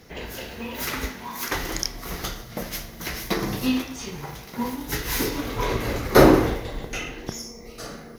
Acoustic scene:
elevator